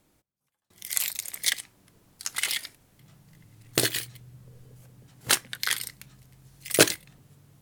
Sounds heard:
keys jangling, domestic sounds and home sounds